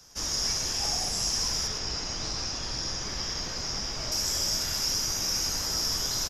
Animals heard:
Russet-backed Oropendola, unidentified bird